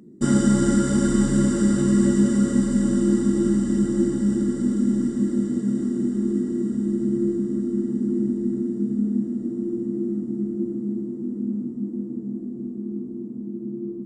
LAYERS 021 - N-Dimensional Parallel Space-38
LAYERS 021 - N-Dimensional Parallel Space is an extensive multisample packages where all the keys of the keyboard were sampled totalling 128 samples. Also normalisation was applied to each sample. I layered the following: a pad from NI Absynth, a high frequency resonance from NI FM8, a soundscape from NI Kontakt and a synth from Camel Alchemy. All sounds were self created and convoluted in several way (separately and mixed down). The result is a cinematic soundscape from out space. Very suitable for soundtracks or installations.